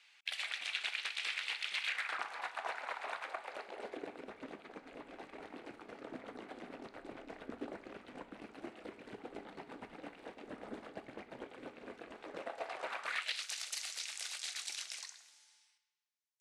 Splashing water in a closed can.